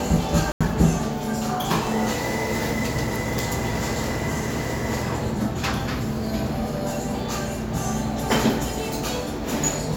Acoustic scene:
cafe